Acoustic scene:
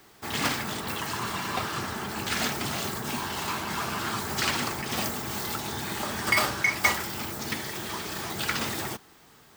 kitchen